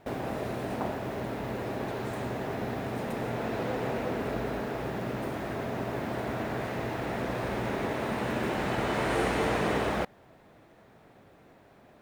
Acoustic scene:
subway station